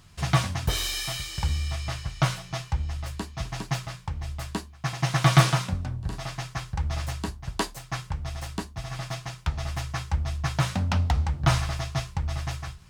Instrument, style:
drum kit, latin